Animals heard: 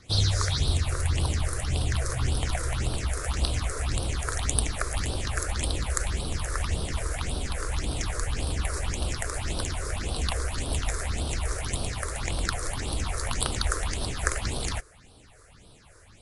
Ovenbird